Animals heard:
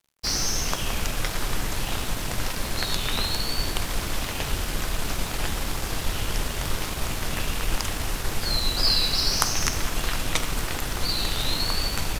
Black-throated Blue Warbler, Eastern Wood pewee, Red-eyed Vireo